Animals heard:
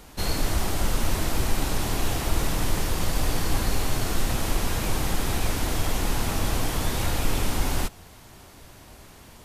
Eastern Wood pewee